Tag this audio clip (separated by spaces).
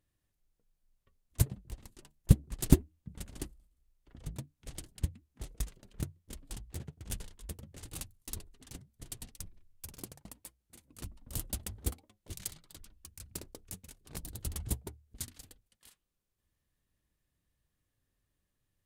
noise rustle thump